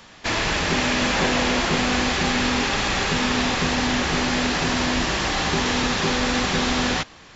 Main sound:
slide rail